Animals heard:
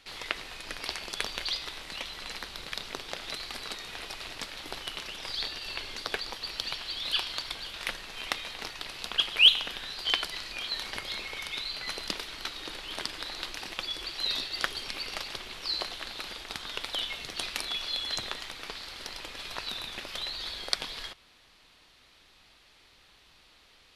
Apapane, Hawaii Amakihi, Iiwi